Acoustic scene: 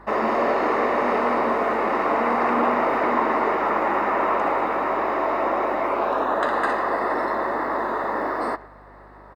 street